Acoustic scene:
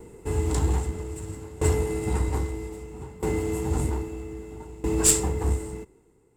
subway